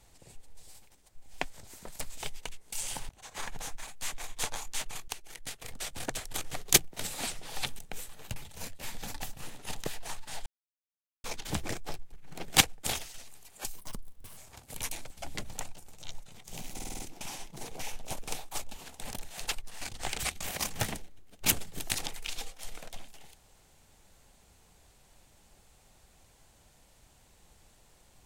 Cutting paper. Recorded with Behringer C4 and Focusrite Scarlett 2i2.
cut, cutting, paper, scissor, scissors